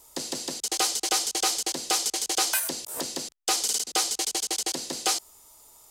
- REC 190bpm 2020-08-23 02.25.15
beats, amen, loops